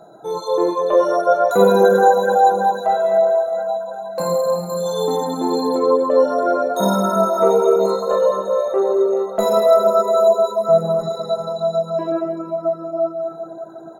F maj soft intro
F major 16 bar loop, 92 BPM, elec piano and synth